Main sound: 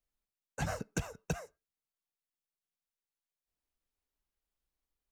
cough